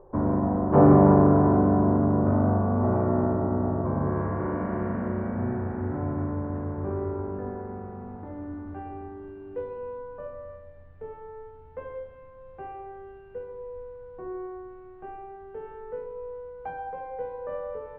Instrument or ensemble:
solo piano